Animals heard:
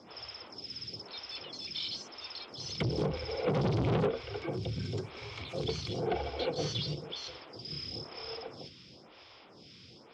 Fork-tailed Drongo